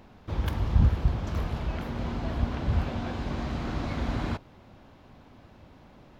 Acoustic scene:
residential area